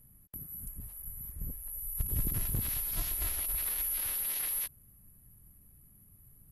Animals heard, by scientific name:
Tibicinoides minuta